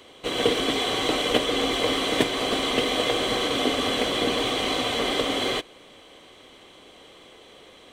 A kettle being switched on, boiling, and switching itself off. A noisy kettle dut to "hard water" furring.